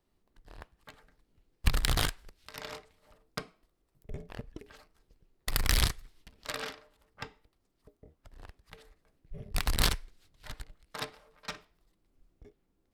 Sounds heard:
domestic sounds and home sounds